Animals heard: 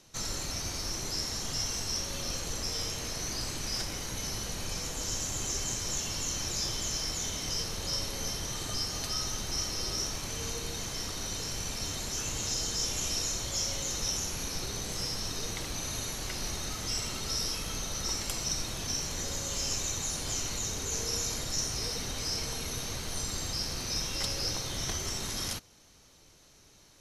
Amazonian Motmot, Undulated Tinamou, White-winged Becard